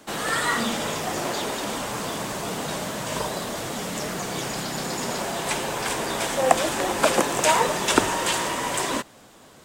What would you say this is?
E.E.S.N°4 “Bicentenario de la Patria”
Alumnos de 5° año orientación Economía
Proyecto: “¡De qué pueblo sos!”
Materia: Geografía
Docente: Andrea Mundiñano
Autor: Micaela
Título: “Molinos”
Lugar: Av. Belgrano y Pringles
Fecha/hora: 5/11/2015 16.55hs
+ Info: Escuela de Educación Secundaria Nº4 • Cabildo
+ Info: Sonoteca Bahía Blanca
Patrimonio-Inmaterial, Cabildo, Paisaje-Sonoro, Fieldrecording, Mapa-Sonoro, Soundscape, Bahia-Blanca